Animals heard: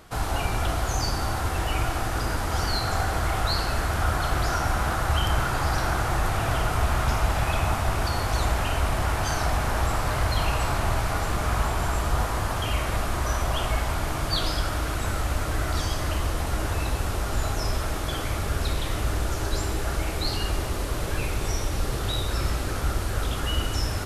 American Crow, Gray Catbird